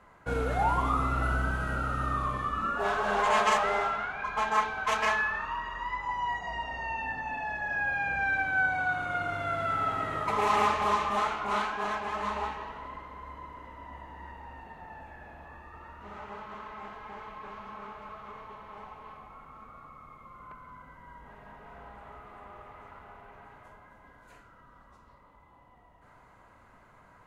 FDNY firetrucks, with sirens, NYC.